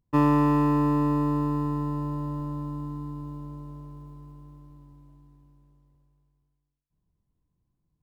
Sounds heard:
acoustic guitar, guitar, plucked string instrument, musical instrument, music